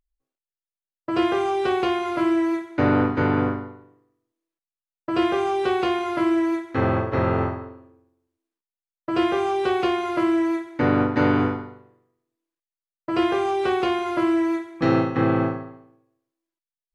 A little detective loop I created with mixcraft.
clues, detective, searching, sneak, sneaky